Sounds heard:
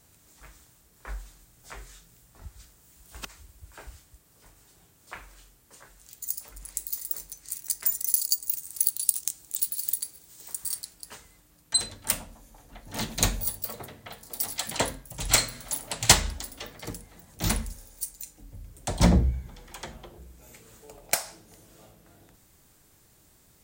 door open close, footsteps, keychain, light switch